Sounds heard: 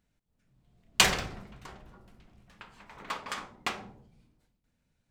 slam, door, domestic sounds and home sounds